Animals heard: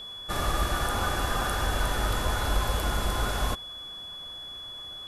Canada Goose